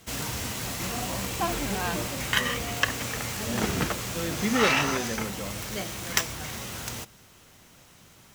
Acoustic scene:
restaurant